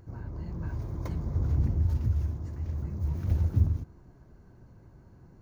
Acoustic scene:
car